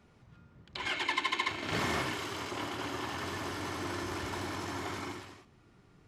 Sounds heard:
engine starting, engine